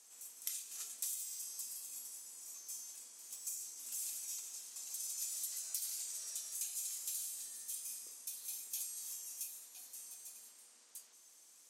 metallic coathook
Note: It sounds far better after being downloaded because it has pretty nice overtones
This shit is meant to tickle your brain :> enjoy